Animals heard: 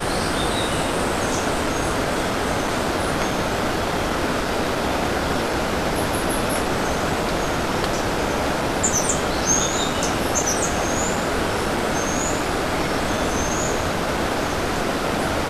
Buff-throated Saltator